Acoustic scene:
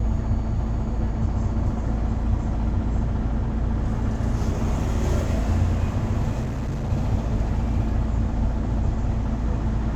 bus